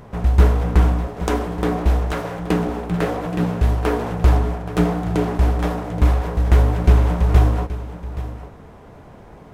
7/8 fast daf rythm with rode NT4 mic, presonus preamp